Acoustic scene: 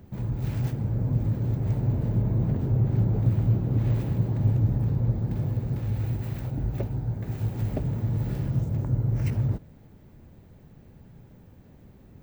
car